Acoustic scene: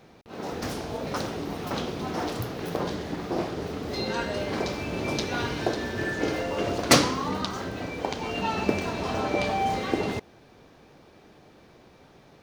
subway station